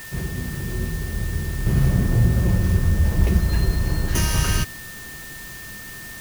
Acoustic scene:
bus